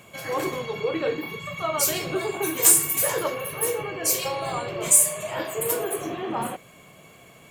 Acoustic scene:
subway